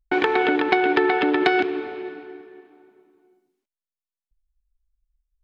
Triplets delay
This is a simple loop of me playing some nice triplet delay textures on guitar. This is a stereo file with 2 guitars panned on the right and left, playing the same pattern in different octaves, offering a nice atmosphere. This was recorded with a Hagstrom F200P (awesome P90 style pickups) on a VOXAC15, using a BOSS DD7 for the delay and a Beheringer Reverb Unit (yeah, I love the lo-fi sound of that cheap box!)